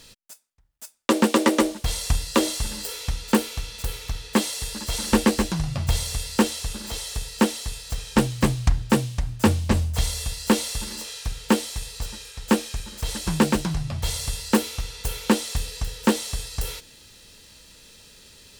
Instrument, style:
drum kit, rock